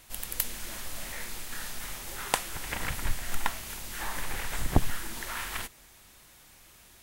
A recording of a guitar chord, door, shower, words, grunting, rattling stuff etc. You can use this for any type of music or movie (war, love, comedy, etc)
ambience, stereo, guitar, room, shower, door